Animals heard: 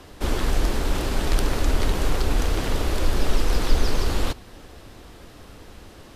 American Redstart